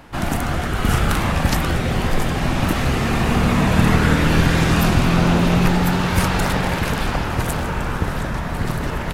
driving car loop
car driving by while me & my friend walk
automobile, field-recording